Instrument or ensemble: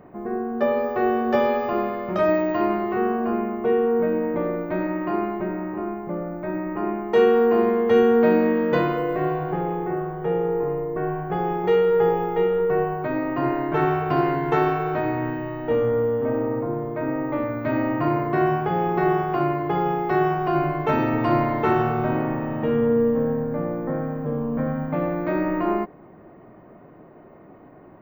solo piano